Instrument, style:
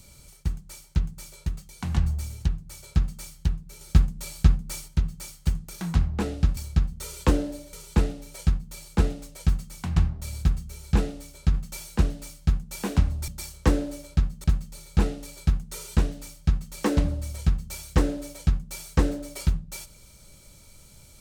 drum kit, dance